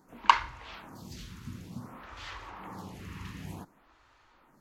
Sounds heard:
window open close